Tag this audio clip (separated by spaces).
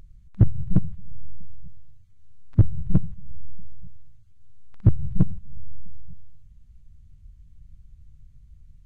heart heart-beat heartbeat human panic stethoscope